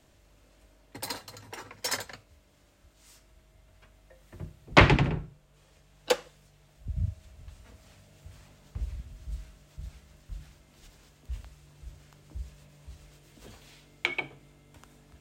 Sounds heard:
cutlery dishes, footsteps, light switch, wardrobe drawer open close